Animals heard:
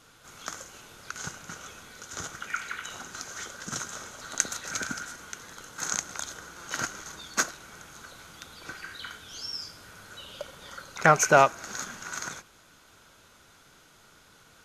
Hawaii Amakihi, Omao